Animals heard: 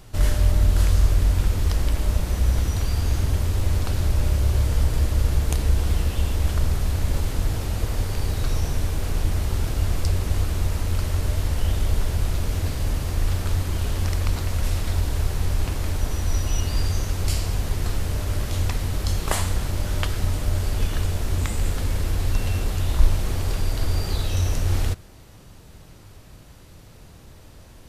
Black-throated Green Warbler, Red-eyed Vireo